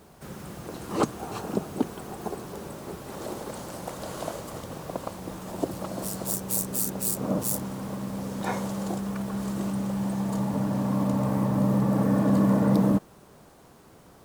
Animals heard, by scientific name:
Omocestus petraeus